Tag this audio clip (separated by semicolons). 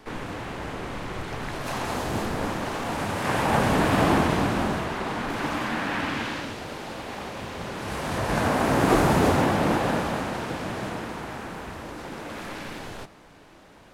Ambience; AmetlladeMar; Beach; CalaXelin; Outdoor; Sea